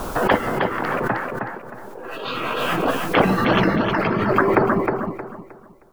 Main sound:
cough